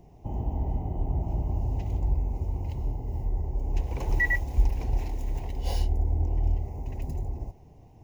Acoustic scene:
car